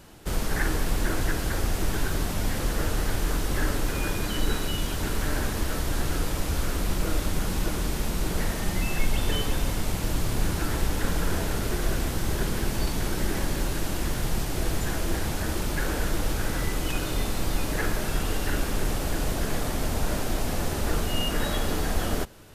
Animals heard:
Hermit Thrush, Red-winged Blackbird